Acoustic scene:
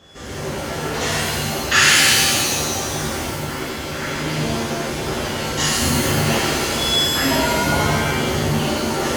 subway station